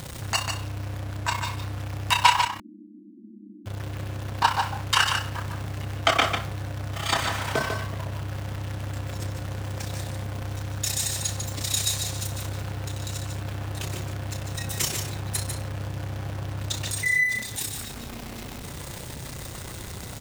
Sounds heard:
cutlery dishes, microwave